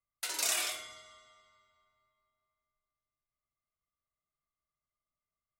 mar.gliss.resbars.updn4
Sample of marimba resonance pipes stroked by various mallets and sticks.